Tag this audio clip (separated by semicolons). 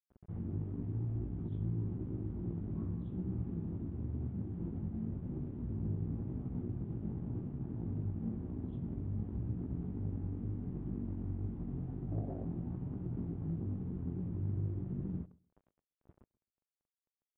hummingbird; neighborhood; backyard; ambience